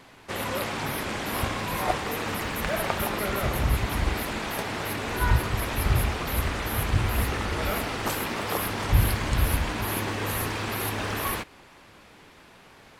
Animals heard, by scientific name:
Atrapsalta encaustica